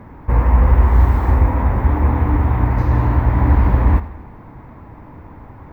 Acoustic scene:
elevator